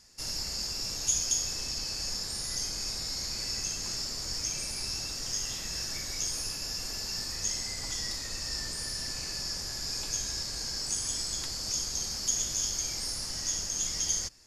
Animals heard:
Black-faced Antthrush, Elegant Woodcreeper, Hauxwell's Thrush, unidentified bird